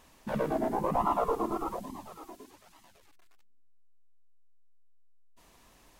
90 BPM Artifical Spring Elastic - Created with iZotope Iris and based on a clap sound
This sample was created while playing around with spectral editing using iZotope Iris and is based on a clap sound. The atmomsphere created is in the name of the file.
90BPM, ambient, drone, FX, spectral, spring